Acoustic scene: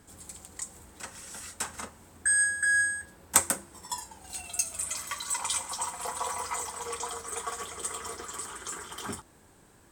kitchen